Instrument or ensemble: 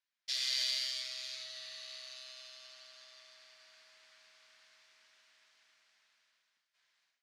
mbira mavembe (gandanga)